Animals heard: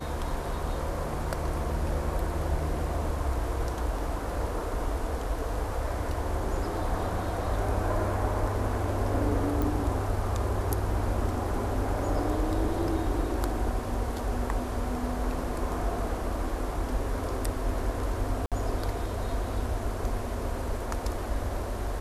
Black-capped Chickadee